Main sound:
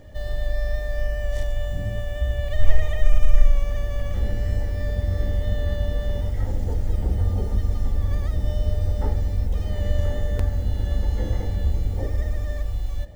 mosquito